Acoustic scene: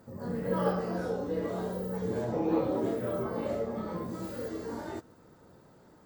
crowded indoor